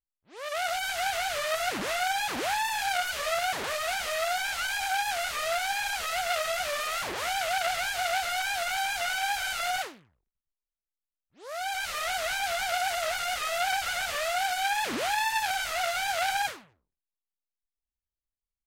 Just the output from an analog box circuit I played with for only half an hour or so to try to get the overall feeling of how it sounds when the dentist is drilling into your head. Wavering is overdone, etc., but it was just an experiment. NOT A REAL RECORDING. Why? Well, it was based on a discussion on the forum where no one seemed to be suggesting anything that filled the void.